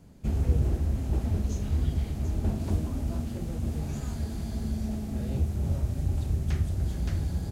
Suburb Train Gödöllő
Suburb Train from Gödöllő, Inside, stereo